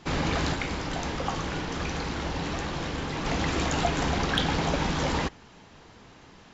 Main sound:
pump